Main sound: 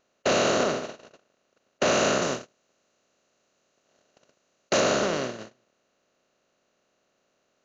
cough